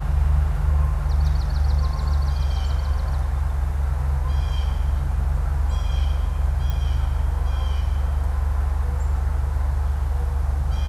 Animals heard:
Blue Jay, Swamp Sparrow